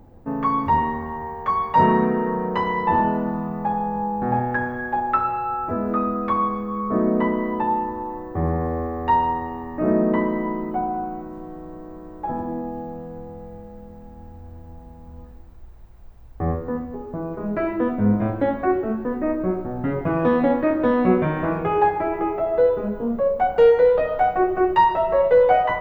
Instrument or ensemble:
solo piano